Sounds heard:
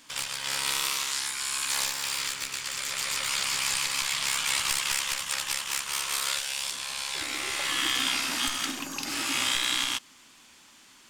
domestic sounds and home sounds